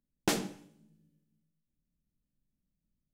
BRZ SNARE 002 - WOH
This sample pack contains real snare drum samples, each of which has two versions. The NOH ("No Overheads") mono version is just the close mics with processing and sometimes plugins. The WOH ("With Overheads") versions add the overhead mics of the kit to this.
These samples were recorded in the studio by five different drummers using several different snare drums in three different tracking rooms. The close mics are mostly a combination of Josephson e22S and Shure SM57 although Sennheiser MD421s, Beyer Dynamic M201s and Audio Technica ATM-250s were also used. Preamps were mainly NPNG and API although Neve, Amek and Millennia Media were also used. Compression was mostly Symetrix 501 and ART Levelar although Drawmer and Focusrite were also used. The overhead mics were mostly Lawson FET47s although Neumann TLM103s, AKG C414s and a C426B were also used.
room, real, live, close, drum, stereo, space, snare, overheads